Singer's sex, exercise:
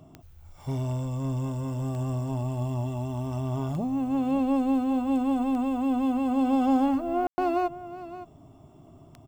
male, long tones